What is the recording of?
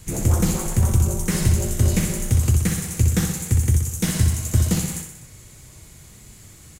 Drum n bass loop with slight phase effect and delay on cymbal